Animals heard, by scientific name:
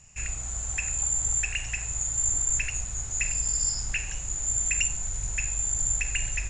Leptodactylus podicipinus